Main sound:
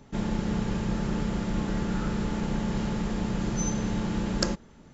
valve